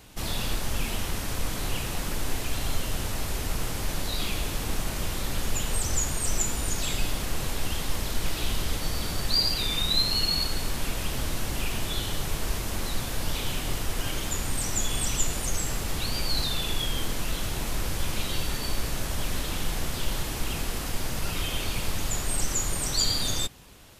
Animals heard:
Black-throated Green Warbler, Blackburnian Warbler, Blue-headed Vireo, Eastern Wood pewee, Red-eyed Vireo